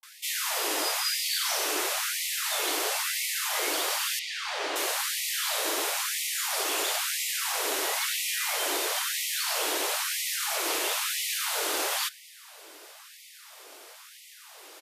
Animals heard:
Black-throated Green Warbler, Red-eyed Vireo